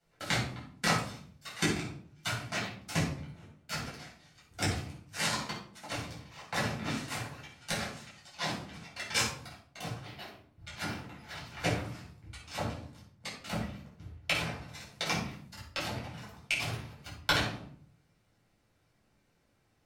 footsteps snowshoes old wood1 very packed path clacky
packed, old, wood, footsteps